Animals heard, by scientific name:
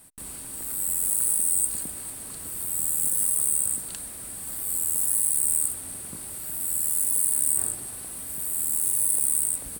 Uromenus rugosicollis